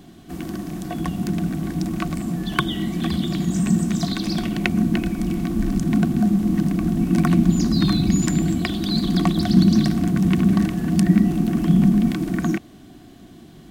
SALA - wind on pipes
recorded by SALA in Lithuania. here is his description: "rubbish left by people in nature...this time it were some kind of pipes from automobile. microphones placed inside and raining outside"